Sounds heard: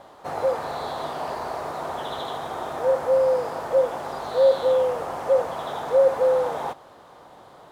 bird, wild animals, animal